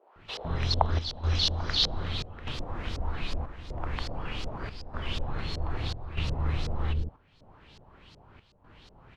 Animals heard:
Eastern Wood pewee, Ovenbird, Red-eyed Vireo